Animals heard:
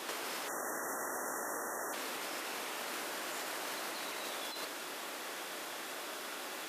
Winter Wren